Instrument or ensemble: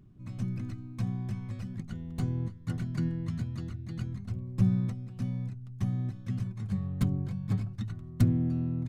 acoustic guitar